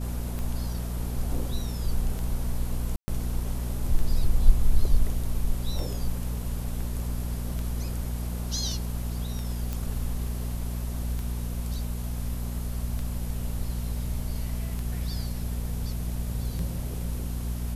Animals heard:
Hawaii Amakihi, Hawaiian Hawk